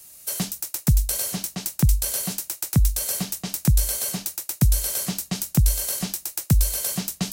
Drum loop played on Yamaha electronic drums, edited on audacity